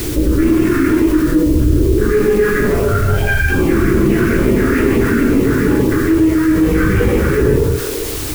This is a weird noise I created for no logical reason. Made with Audacity sound editor by applying an unreasonable number of effects to the sound of me making noises (whistling, I think).